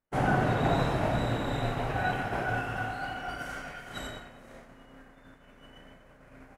subway train enters exits station 2
Subway train enters - exits station.
enters, metro, station, subway, train